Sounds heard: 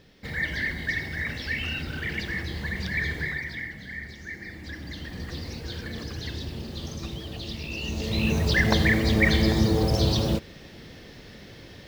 fixed-wing aircraft and airplane, aircraft, vehicle